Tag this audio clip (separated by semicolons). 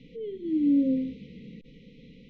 final; sonido